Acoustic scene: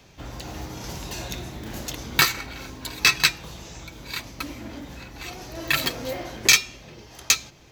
restaurant